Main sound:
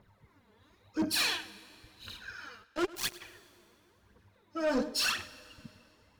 sneeze